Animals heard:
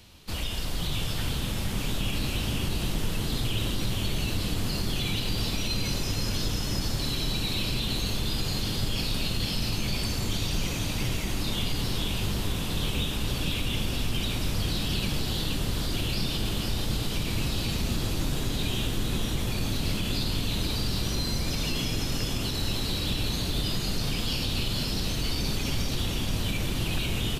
Black-and-white Warbler, Eastern Wood pewee, Ovenbird, Red-eyed Vireo, Rose-breasted Grosbeak, Winter Wren